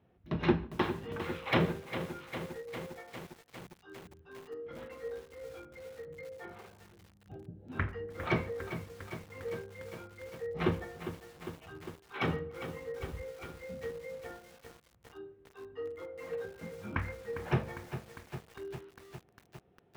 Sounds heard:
door open close, phone ringing